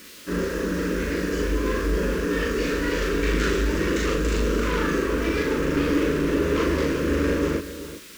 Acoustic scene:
residential area